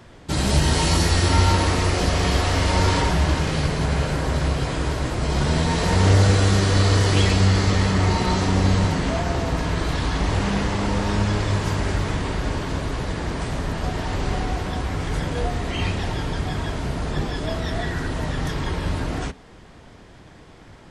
One of my neighbours leaving home on his moped on a rainy day.
city, engine, field-recording, human, noise, street, street-noise, traffic